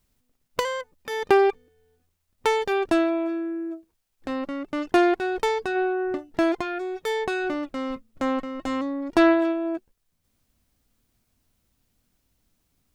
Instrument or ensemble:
acoustic guitar